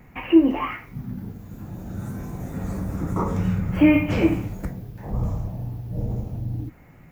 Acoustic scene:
elevator